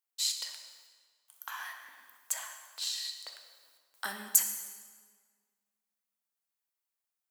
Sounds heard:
female speech and woman speaking, whispering, speech, human voice